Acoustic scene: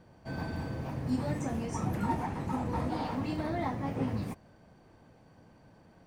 bus